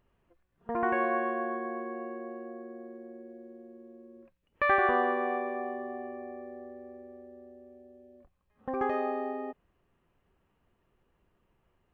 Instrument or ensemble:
electric guitar